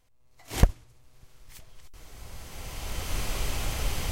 Cutting the Roll Paper
Cutting the paper of the toilet roll paper in the restroom. It is a sound that has required a major gain. It has been recorded with the Zoom Handy Recorder H2 in the restroom of the Tallers building in the Pompeu Fabra University, Barcelona. Edited with Audacity by adding a fade-in and a fade-out.
campus-upf, cut, paper, rollpaper, university, WC, zoomH2handy